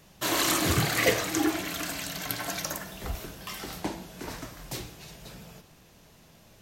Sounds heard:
footsteps, toilet flushing